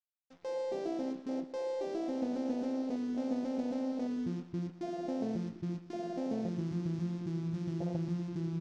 Part of the Epsilon loopset, a set of complementary synth loops. It is in the key of C major, following the chord progression Cmaj7 Fmaj7. It is four bars long at 110bpm. It is normalized.
synth, 110bpm